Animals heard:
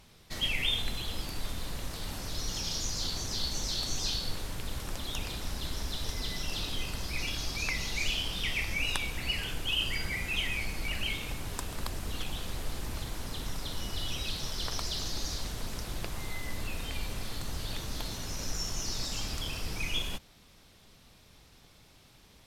Black-throated Blue Warbler, Chestnut-sided Warbler, Hermit Thrush, Northern Parula, Ovenbird, Red-eyed Vireo, Rose-breasted Grosbeak